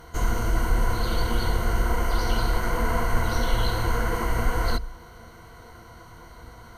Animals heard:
Red-eyed Vireo